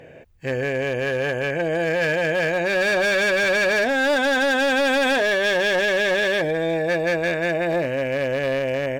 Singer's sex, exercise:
male, arpeggios